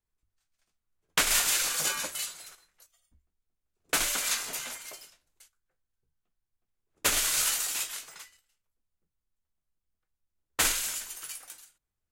Ikkuna rikki, sorkkarauta / Windows break, breaking glass, panes, with crowbar, splinters tinkle
Ikkunoita, lasiruutuja rikotaan sorkkaraudalla, lasin, sirpaleiden kilinää.
Paikka/Place: Suomi / Finland / Vihti, Leppärlä
Aika/Date: 23.10.1995
Suomi, Rikkoa, Break, Ikkuna, Lasiruutu, Sirpaleet, Sorkkarauta, Ruutu, Field-Recording, Soundfx, Glass, Pane, Crowbar, Splinter, Tinkle, Finnish-Broadcasting-Company, Yleisradio, Window, Yle, Finland, Lasi, Tehosteet